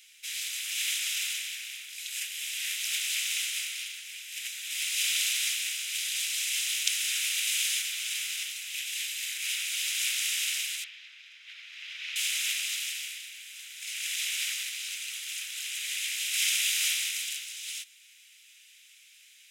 Kookkaat aallot hiekkarantaan / Bigger waves on the beach
Järven isohkot aallot lyövät rantaan, veden kohinaa.
Paikka/Place: Suomi / Finland / Puruvesi
Aika/Date: 04.07. 1994
Soundfx, Yleisradio, Tehosteet, Field-Rrecording, Lake, Suomi, Finland, Vesi, Water, Yle, Finnish-Broadcasting-Company